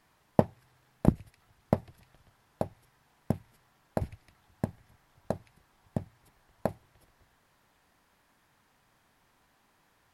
footsteps on wood-1
footsteps, wood